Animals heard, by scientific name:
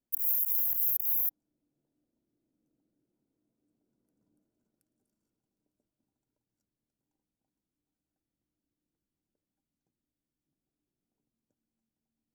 Pycnogaster jugicola